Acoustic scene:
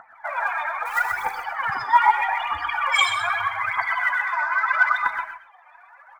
residential area